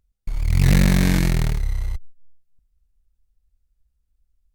A deep sound - not sure which number it is
vocal, bent, circuit, glitch